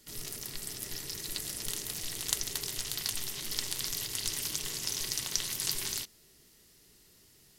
A frying pan (and exhaust fan) recorded with a Zoom H1.
cooking, food, frying, skillet, pan, searing, kitchen